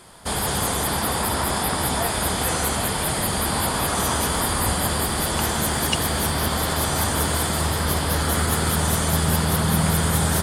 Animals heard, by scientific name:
Clinopsalta autumna